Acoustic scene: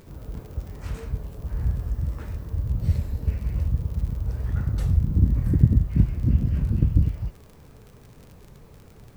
residential area